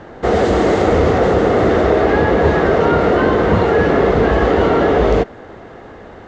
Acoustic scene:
subway